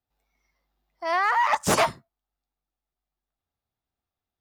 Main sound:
sneeze